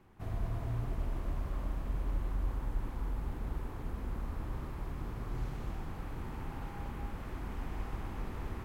Curtain window N
close, closes, closing, curtain, door, open, opening, opens, window